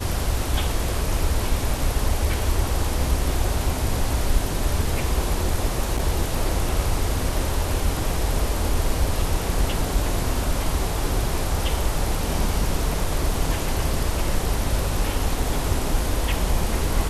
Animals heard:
Common Grackle